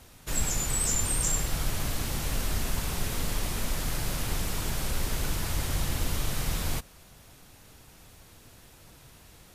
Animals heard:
Blackburnian Warbler